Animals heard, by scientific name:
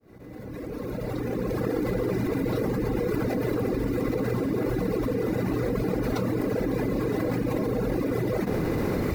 Isophya modestior